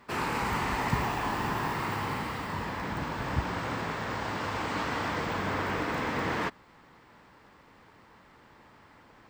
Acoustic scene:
street